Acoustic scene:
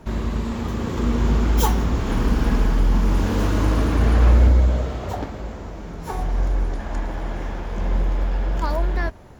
street